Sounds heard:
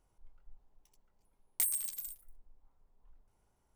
coin (dropping), domestic sounds and home sounds